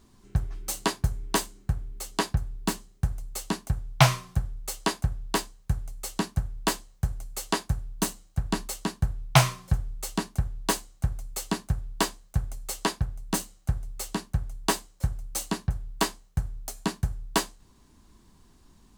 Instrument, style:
drum kit, latin